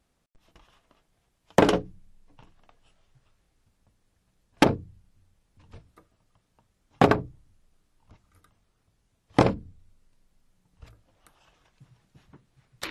Cardboard jigsaw puzzle box lid being dropped on a table